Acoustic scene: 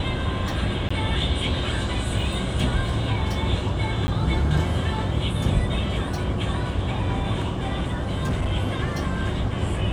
bus